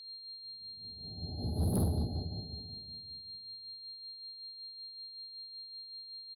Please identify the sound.
Couch Hit
once again i placed some microphones in my studio and recorded a hit on my couch. Useful for impacts of any kind